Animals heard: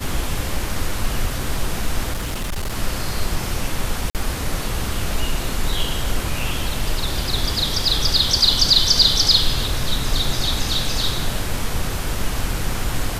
Black-throated Blue Warbler, Blackburnian Warbler, Ovenbird, Red-eyed Vireo, Scarlet Tanager